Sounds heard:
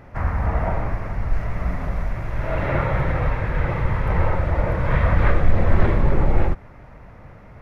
fixed-wing aircraft and airplane, aircraft, vehicle